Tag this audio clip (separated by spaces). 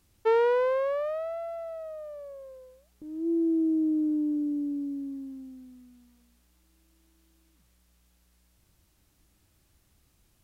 ghost rising falling nord hoot digital